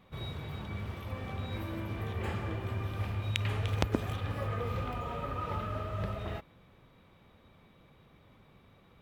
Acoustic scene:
subway station